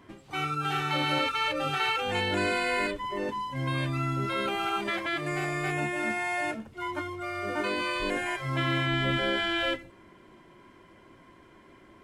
This is a very old and particular instrument named "Organillo" playing a milonga tune.
music, old-instrument